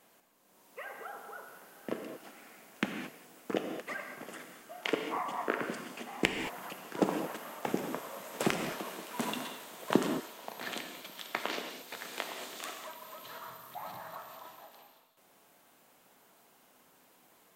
20160327 01.steps.night.BP4025
Noise of steps approaching on dirt road, with dogs barking in background. Recorded at Bernabe country house (Cordoba, S Spain) using Audiotechnica BP4025 inside blimp, Shure FP24 preamp, PCM-M10 recorder.
dirt-road, field-recording, night, steps